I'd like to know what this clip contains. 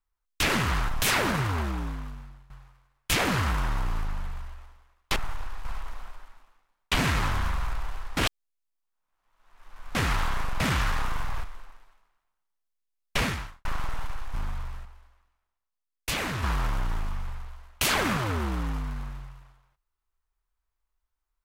Collection of space shooter SFX for cutting and using in your game.